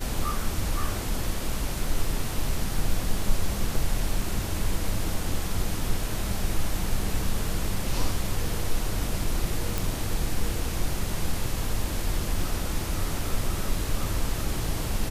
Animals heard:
American Crow